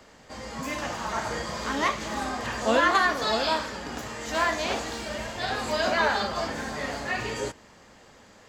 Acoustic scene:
cafe